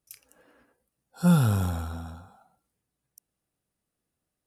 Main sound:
sigh